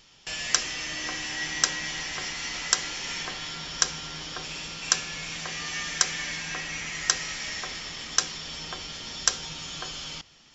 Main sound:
valve